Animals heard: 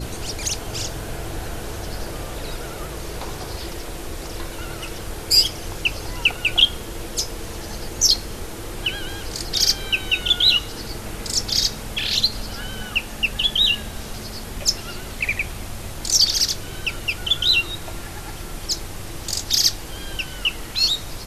Red-backed Scrub-Robin